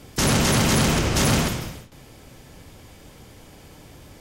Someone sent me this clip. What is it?
This is the sound of a Robot after player kill in Sega game. This is an original sound. Free for anyone.
flash, game, robot, videogame